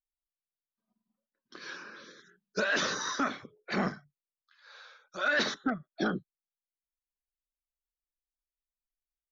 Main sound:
cough